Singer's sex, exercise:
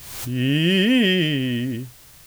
male, arpeggios